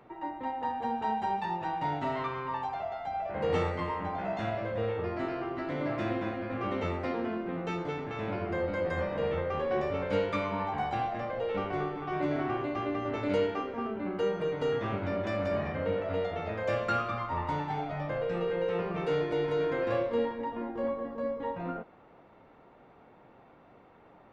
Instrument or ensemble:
solo piano